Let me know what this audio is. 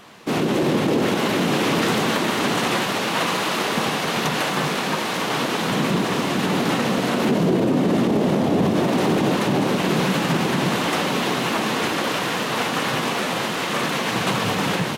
Rain and thunder.